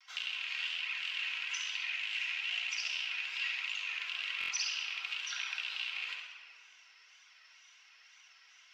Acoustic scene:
residential area